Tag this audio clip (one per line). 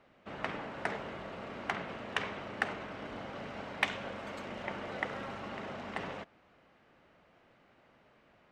field-recording
construction